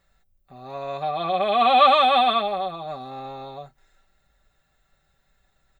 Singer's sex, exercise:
male, scales